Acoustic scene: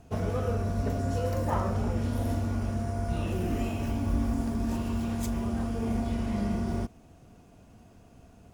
subway station